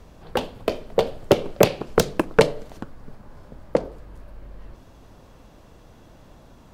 woman running on pavement stops hiheels 3
footsteps, pavement